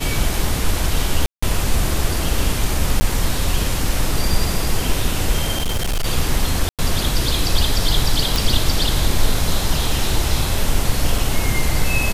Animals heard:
Black-throated Green Warbler, Hermit Thrush, Ovenbird, Red-eyed Vireo